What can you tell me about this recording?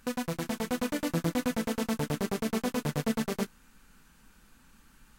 saw 1 140bpm
a happy core/trance riff going up scale
140, bpm, core, fast, goth, guitar, happy, hard, house, mtel, piano, rock, speed, stealth, techno, trance